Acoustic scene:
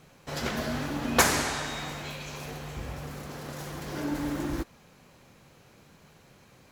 subway station